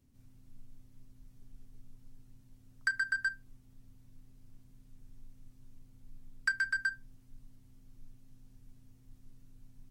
Cellphone alarm
alarm, cellphone